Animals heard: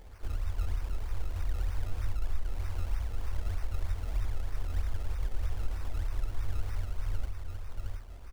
Hermit Thrush, Ovenbird, Red-eyed Vireo